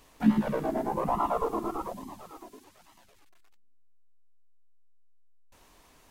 90 BPM Artifical Spring Elastic - Created with iZotope Iris and based on a clap sound
This sample was created while playing around with spectral editing using iZotope Iris and is based on a clap sound. The atmomsphere created is in the name of the file.
90BPM, ambient, drone, FX, spectral, spring